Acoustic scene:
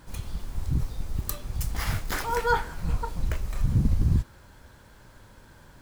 park